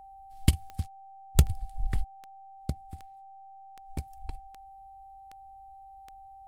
impact the log on the ground